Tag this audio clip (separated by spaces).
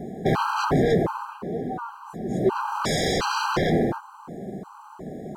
bells castle CZ Czech Panska prague